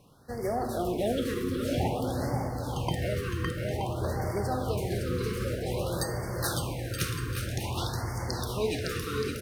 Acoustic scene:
restaurant